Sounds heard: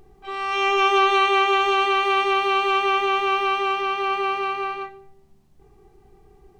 bowed string instrument, musical instrument, music